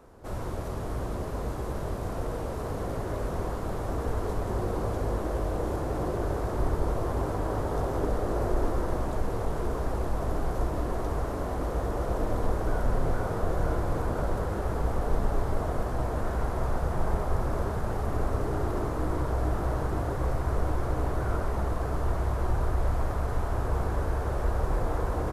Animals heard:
American Crow